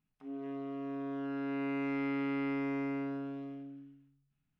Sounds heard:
wind instrument and woodwind instrument, musical instrument, music